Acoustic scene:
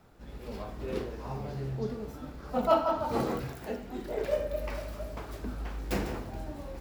restaurant